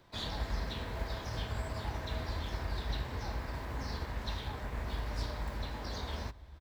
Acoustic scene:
park